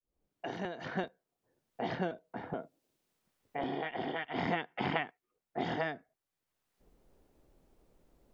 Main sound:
throat clearing